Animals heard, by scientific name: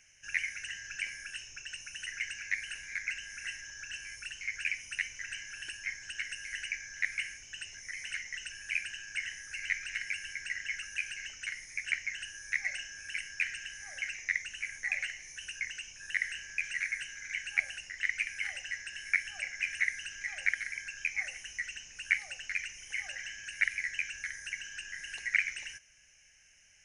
Leptodactylus podicipinus, Physalaemus cuvieri, Pithecopus azureus